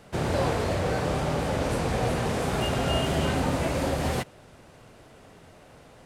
Medellin Metro Outside Walla Quad
Walla from outside of a Medellin's metro station Quad. Recorded with Zoom H3-VR.
Ambience, Crowd, Metro-Outside, Subway, Waiting-Subway, Walla